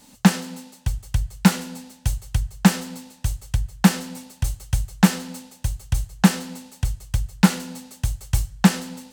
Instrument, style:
drum kit, rock